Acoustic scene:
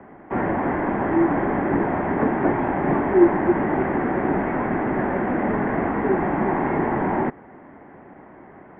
subway